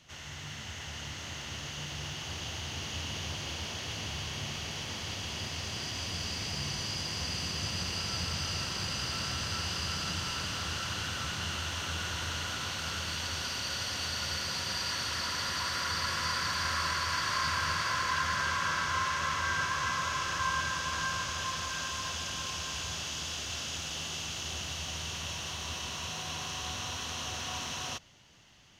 Sound created from a field recording of my suburb.
air, atmosphere, emotion, gas, hiss, space, synthetic-atmospheres